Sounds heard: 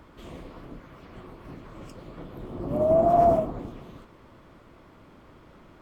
wind